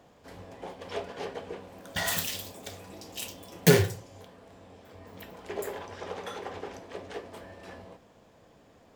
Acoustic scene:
restroom